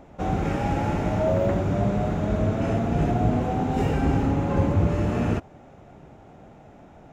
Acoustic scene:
subway